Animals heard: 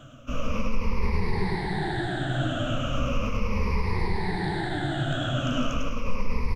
Hermit Thrush